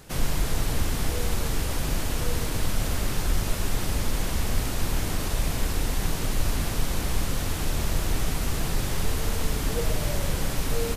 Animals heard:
Mourning Dove